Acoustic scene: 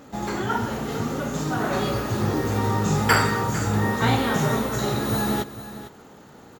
cafe